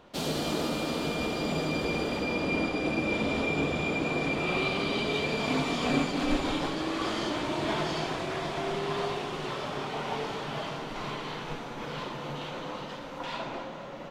Three recordings of a train leaving an underground station.